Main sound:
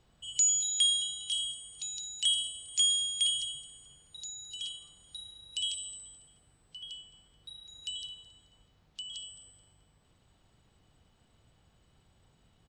bell